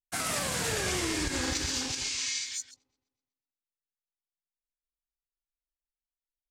Electronic Sweep Down 1
An old digital camera lens adjusting on power up. Recorded with Tascam DR 05. Processed in Logic Pro 9 using a plate reverb, delay, and automated pitch shifting sweeping downward.
broadcasting, sound